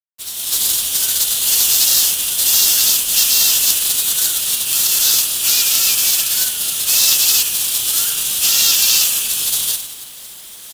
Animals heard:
Hadada Ibis